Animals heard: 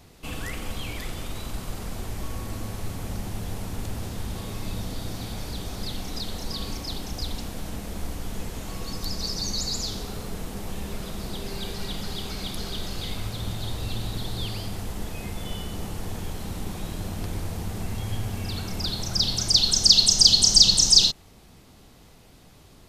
American Crow, Black-and-white Warbler, Black-throated Blue Warbler, Chestnut-sided Warbler, Eastern Wood pewee, Ovenbird, Rose-breasted Grosbeak, Wood Thrush